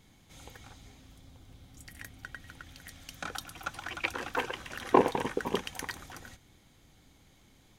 coffee boiling
I recorded the sound of coffee machine boiling
boiling, machine, mtc500-m002-s14, coffee